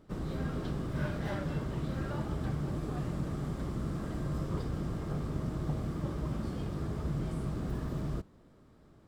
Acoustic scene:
subway